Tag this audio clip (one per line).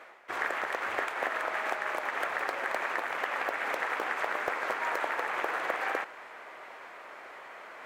cheering
long
appreciation
whooping
whoop
group
cheer
clapping
audience
concert-hall
applause